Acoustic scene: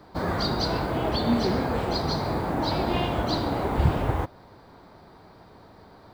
park